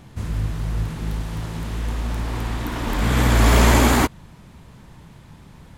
tata hungary roundabout with fountain 20080718
Summer Friday night in the city, cars going by, the fountain in the middle of the roundabout babbles. Recorded using Rode NT4 -> custom-built Green preamp -> M-Audio MicroTrack. Unprocessed.
babble, cars, city, fountain, friday, hungary, night, summer, tata